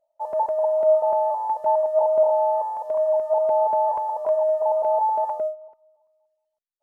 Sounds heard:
alarm